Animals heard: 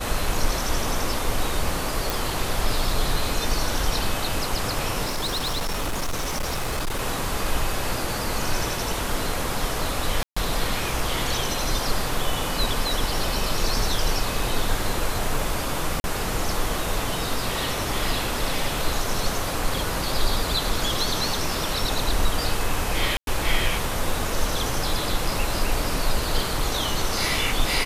Green-tailed Towhee, Mountain Chickadee, Red-breasted Nuthatch, Steller's Jay, Yellow-rumped Warbler